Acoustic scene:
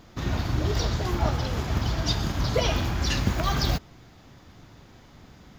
park